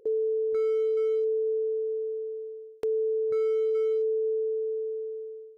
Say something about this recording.
Sound with echo which augments little by little. Change of tempo and repetition (10). There is an effect which allows to melt in closing.
echo, sound